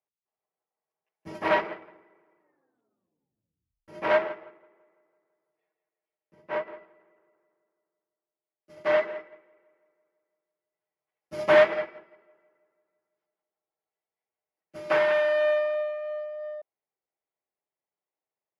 The file name itself is labeled with the preset I used.
Original Clip > Trash 2.